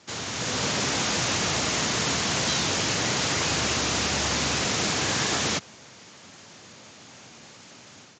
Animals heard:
Hawaii Amakihi